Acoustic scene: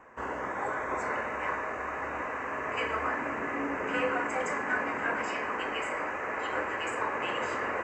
subway